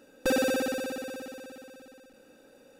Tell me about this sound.
A SID arpeggiated lead. Sounds like the 0CC effect in most tracker software. Programmed using GoatTracker, rendered using SIDPLAY2.
thanks for listening to this sound, number 201646
arpeggio, c-64, c64, chip, chiptune, demo, keygen, lead, sid, square, synth, vgm, video-game